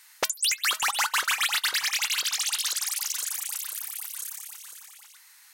SemiQ effects 16
abstract, future, fx, sci-fi, sfx, sound